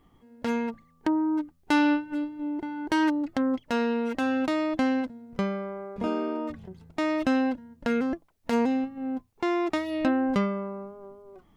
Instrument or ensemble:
acoustic guitar